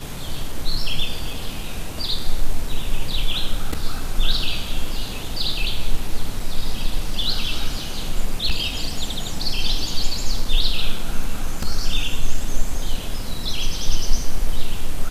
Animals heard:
American Crow, Black-and-white Warbler, Black-throated Blue Warbler, Chestnut-sided Warbler, Mourning Warbler, Red-eyed Vireo